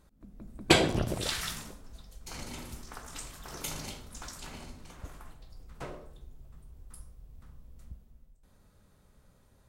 tub fart
Shower shutting off and water being diverted to the tub faucet, plus draining.
fall, drain, room, bath, burst, water, tub